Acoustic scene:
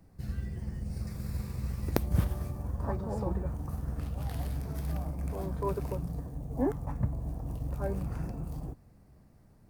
car